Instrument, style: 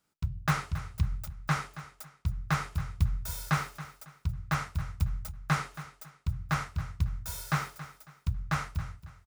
drum kit, rock